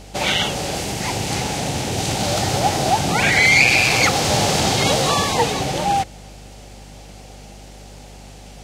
OCEAN Large beach with medium crowd
Large beach atmosphere with some crowd
ocean, coast, seaside, shore, sea, water, atlantic, crowd, beach, waves, wave